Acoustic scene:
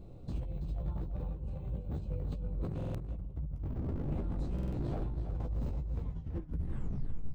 car